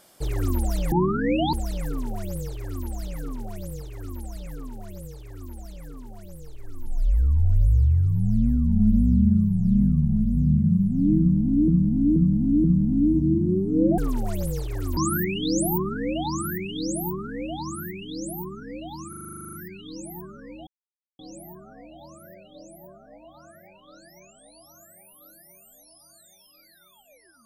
JENSX1000-SYNTHBLEEPS 1
This is from a collection of sounds I made from my 1973 Jen SX 100 monophonic oscillator synthesizer. I have a large collection of samples from this vintage piece of electronic history, and they fall into a variety of categories from 'random bleeps' to full 'pads'. The Jen SX 1000 was the first consumer 'affordable' copy of the minimoog synth with the main difference being that it didn't have a second oscillator to act as an envelope, but with the addition of a 'Zoom rack mount' effects unit, I can achieve many of the 'classic' moog sounds. More to come. If you use this sample, keep me informed as I am fascinated to hear the end result.
acid-rock, analogue, bbc-radiophonics-workshop, electronic, electronics, jen-sx-1000, psychedelic, retro, synth, synthesizer, tim-blake, vintage